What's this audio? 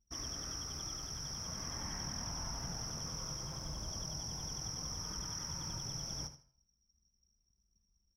Fraser Range Salt Lake Eve
Recorded at a roadside camp at on a salt lake in the Fraser Range, Dundas Nature Reserve. Unfortunately it was very difficult to get a nice recording clear off human noise. In the end i just had to die to the fact that i was recording near the Highway.
atmos, australia, australian, crickets, eve, evening, field-recording, insects, nature, night